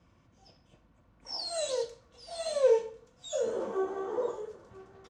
dog max whine howl bark
my dog in the hallway, recorded while I'm away. He's got separation anxiety, so sadly enough he vocalises his emotions. This recording is part of the process of understanding him and finally hopefully help him dealing with being alone sometimes.
recorded with a tascam DR100